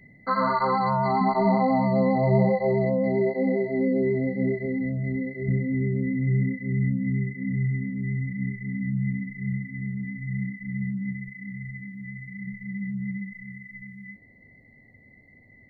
Recorded with Volca FM and Microbrute, processed with DOD G10 rackmount, Digitech RP80 and Ableton